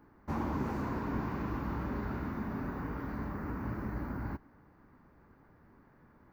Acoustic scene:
street